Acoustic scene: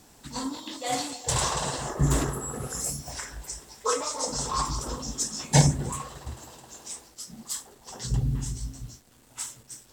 elevator